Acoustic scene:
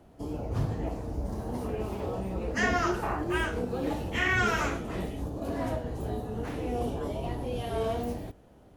crowded indoor